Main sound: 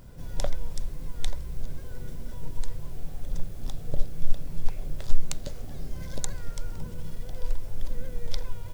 mosquito